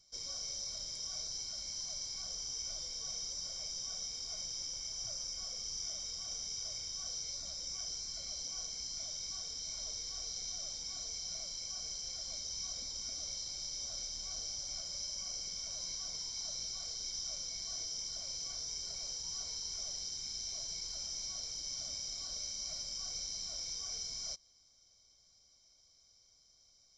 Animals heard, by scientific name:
Physalaemus cuvieri